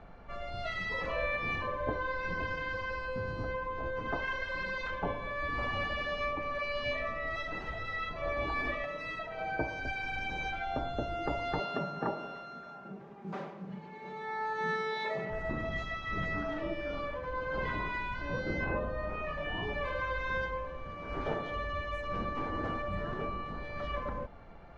wdzydze church
"Ave Maria", played on the violin by a young student in an old wooden church in Wdzydze (Poland, Kashubia).
Registered on the TASCAM DR-100 with internal UNI microphones.
acoustic, church, DR-100, field-recording, Kashubia, music, Poland, TASCAM, Wdzydze